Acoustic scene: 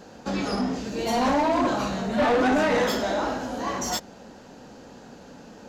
crowded indoor